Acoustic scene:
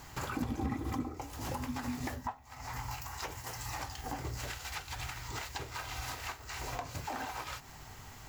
kitchen